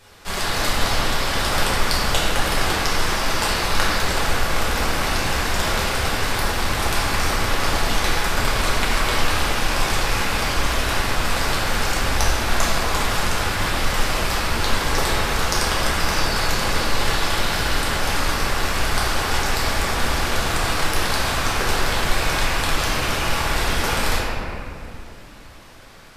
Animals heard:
Chestnut-sided Warbler, Ovenbird